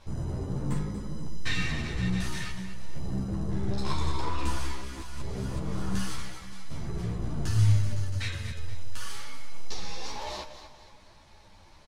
PatDrums3NastyIntro
Drumloops and Noise Candy. For the Nose